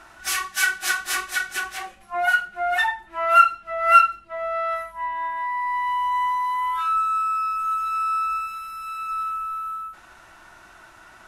recorded with a zoom H2N
girl playing the german flute
music, playing, classical, flute, tranverse, german, musician